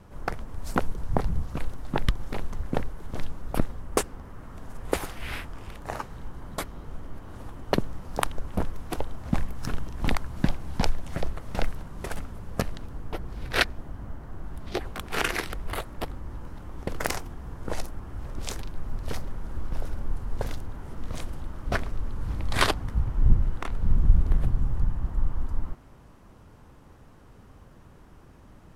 Walking on pavement with sport shoes